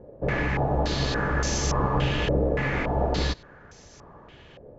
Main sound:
fan